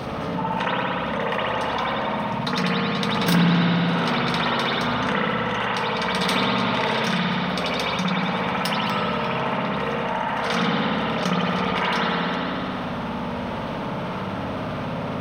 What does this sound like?
Shopping cart - carriage, medium speed
Shopping cart basket being pushed at medium speed